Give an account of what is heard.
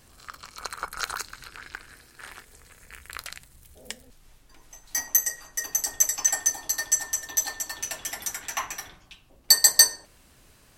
The sound of a hot drink being poured and stirred
coffee, pouring, tea